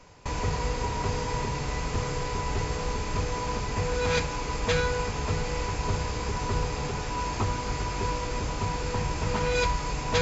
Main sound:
slide rail